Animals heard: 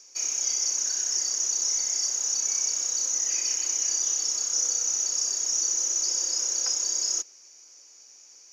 Black-faced Antthrush, Buff-breasted Wren, Gray-fronted Dove, Hauxwell's Thrush, unidentified bird